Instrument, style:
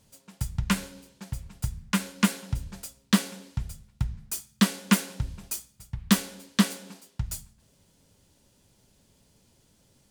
drum kit, funk